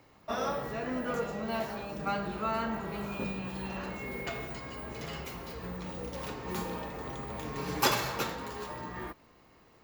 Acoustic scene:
cafe